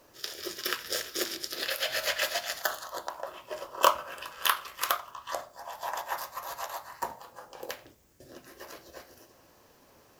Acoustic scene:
restroom